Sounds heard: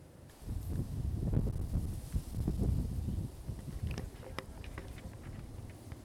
wind